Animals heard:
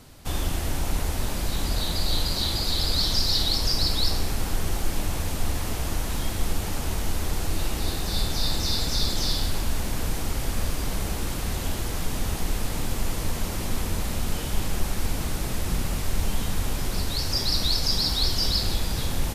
Common Yellowthroat, Ovenbird, Red-eyed Vireo